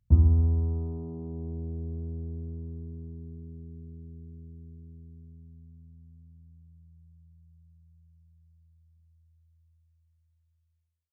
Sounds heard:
bowed string instrument, musical instrument, music